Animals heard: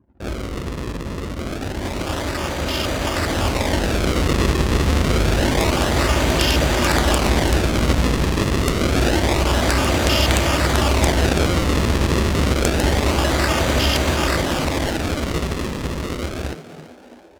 American Crow, American Goldfinch, Eastern Kingbird